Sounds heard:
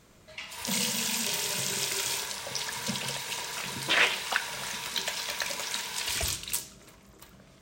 running water